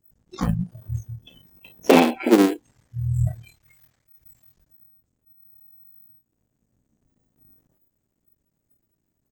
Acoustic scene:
elevator